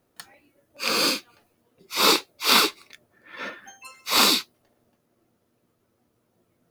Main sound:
sniff